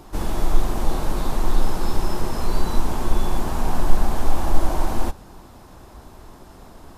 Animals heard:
Black-capped Chickadee, Black-throated Green Warbler, Ovenbird